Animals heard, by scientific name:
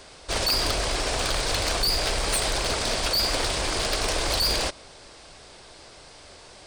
Adenomera marmorata